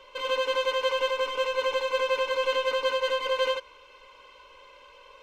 violin tremolo C4
tremolo, violin